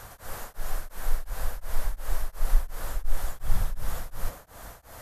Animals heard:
Rock Wren, White-crowned Sparrow